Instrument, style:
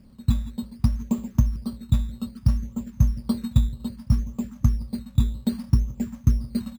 drum kit, rock